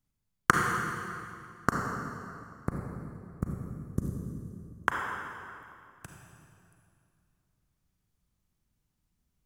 coconut sounds
Different sounds of a coconut.
Recorder: Zoom H4n (stereo)(no post processing)
click, clicks, coconut, hair, horse, rub, sfx